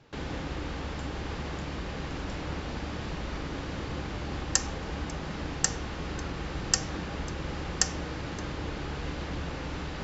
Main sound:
valve